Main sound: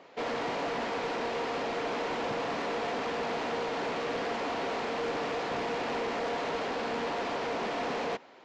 fan